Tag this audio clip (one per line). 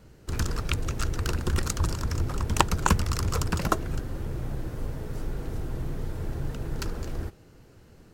keyboard
keys
lo-fi
macbook